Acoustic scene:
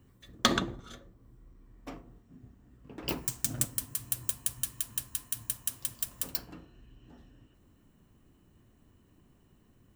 kitchen